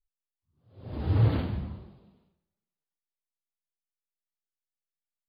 long wispy woosh3
01.24.17: Long slowed-down woosh for motion design with a lessened low-end.
attack, high, light, long, motion, move, moving, swing, swish, swoosh, whip, whoosh, wispy, woosh